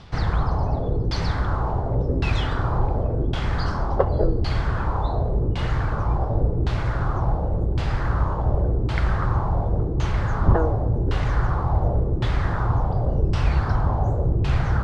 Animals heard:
Common Yellowthroat, Gray Catbird